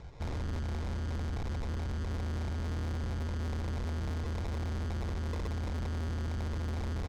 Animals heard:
Black-capped Chickadee